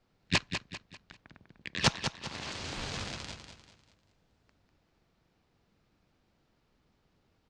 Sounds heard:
fire